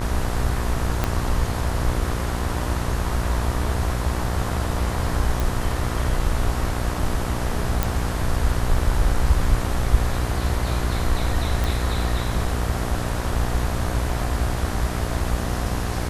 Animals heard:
Northern Cardinal